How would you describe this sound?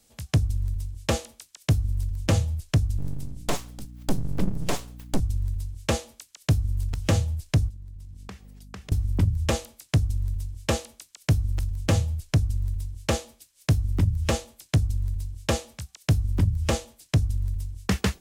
idm or downtempo drumloop with fills created by me, Number at end indicates tempo
drumloop, downtempo, loop, beat, drum, idm